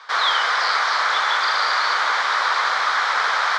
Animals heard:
Fox Sparrow